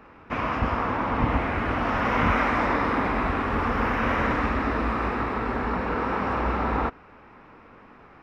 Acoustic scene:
street